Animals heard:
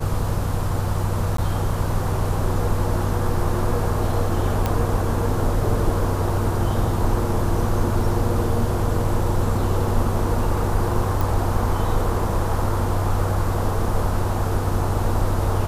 Blue-headed Vireo